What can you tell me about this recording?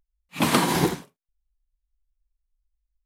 Whoosh Sound of Drawer Opening